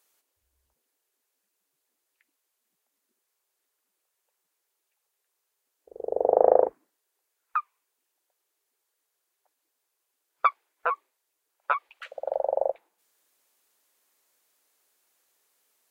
Frogs And Toads
A stereo field-recording of frogs (Rana temporaria) and toads (Bufo bufo) in a pond at the mating season. The lower pitched croaks are probably all frogs. The higher pitched qwarks are male toads (the females are mute) which have been grabbed by a frog or another male toad.Two Tawny Owls are also heard in the distance. Rode NT4 > FEL battery pre-amp > Zoom H2 line in.
field-recording, stereo, water, rana-temporaria, xy, toads, frogs, croak, bufo-bufo, qwark, splash, plop